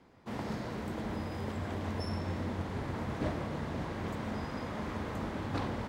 140814 Graz MainStationPlaza F
Surround field recording of the square outside the main railway terminal in Graz/Austria, facing the train station away from the bus terminal. City traffic can be heard in the background, people are walking in the mid and near field.
Recorded with a Zoom H2.
These are the FRONT channels of a 4ch surround recording, mics set to 90° dispersion.
ambiance, open, urban, exterior, city, Europe, public, busy, field-recording, footsteps, Graz, traffic, people